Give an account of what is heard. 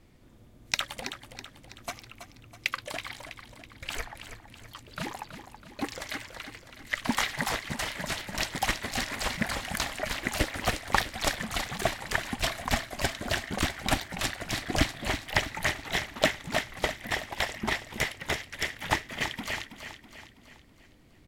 Recording of water movement through a water bottle being held over the recorder and shaken. Recored on Zoom H2.